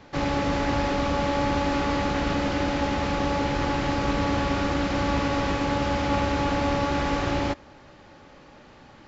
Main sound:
fan